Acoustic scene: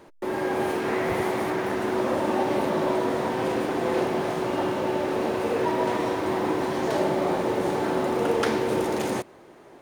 subway station